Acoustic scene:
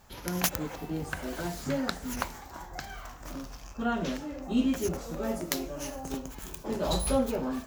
crowded indoor